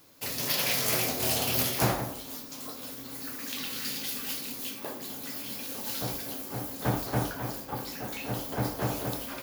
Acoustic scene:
restroom